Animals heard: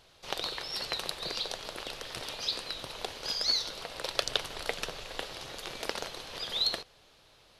Hawaii Amakihi, Iiwi